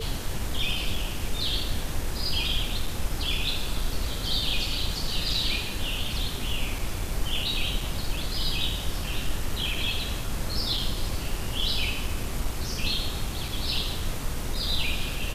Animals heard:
Ovenbird, Red-eyed Vireo